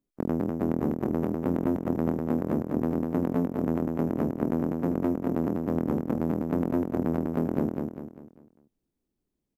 Old School Psy Bass E Arabic 142bpm
oldschool, startpack, Psytrance